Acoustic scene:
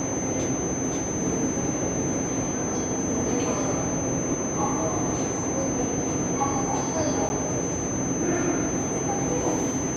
subway station